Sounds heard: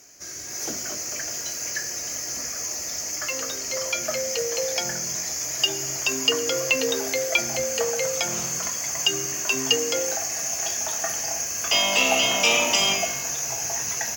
phone ringing, running water